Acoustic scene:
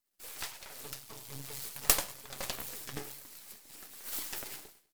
elevator